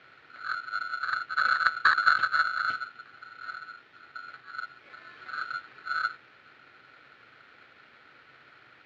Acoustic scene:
park